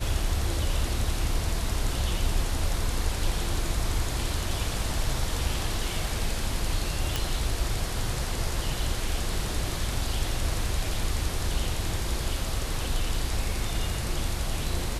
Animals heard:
Red-eyed Vireo